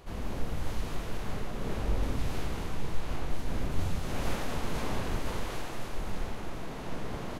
Inside a tunnel with ocean waves crashing up against it. Some wind noise.